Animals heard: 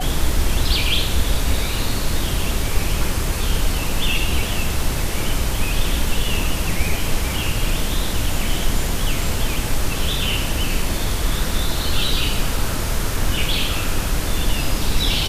American Crow, Black-throated Blue Warbler, Ovenbird, Red-eyed Vireo, Scarlet Tanager